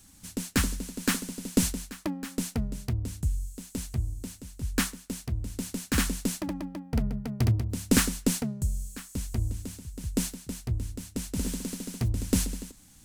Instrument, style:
drum kit, latin